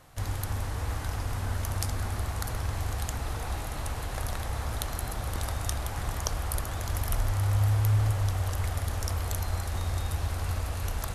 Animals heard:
Black-capped Chickadee